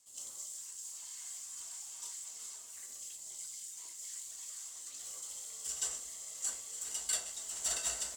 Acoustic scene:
kitchen